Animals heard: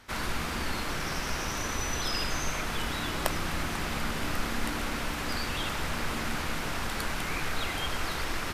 Black-throated Blue Warbler, Black-throated Green Warbler, Red-eyed Vireo, Swainson's Thrush